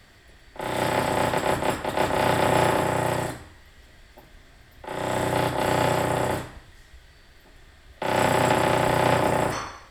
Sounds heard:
tools